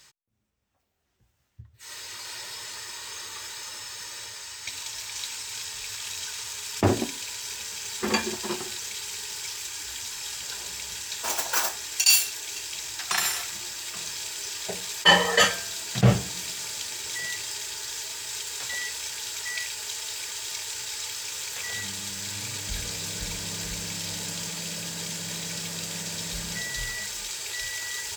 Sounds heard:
cutlery dishes, microwave, running water